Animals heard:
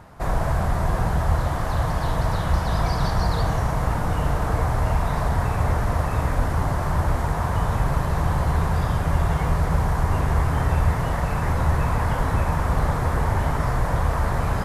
Northern Cardinal, Ovenbird, Yellow Warbler